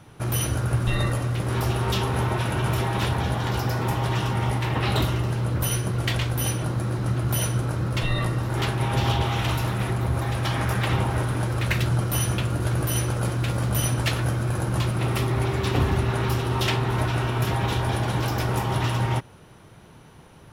The sound of machines working in a factory environment. You can hear the engine of a machine, a conveyor belt running and a stamping tool in operation on the conveyor machine.